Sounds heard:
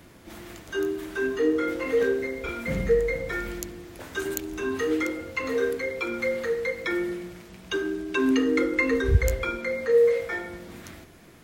phone ringing